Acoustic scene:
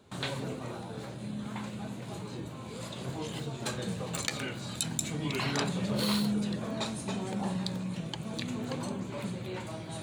restaurant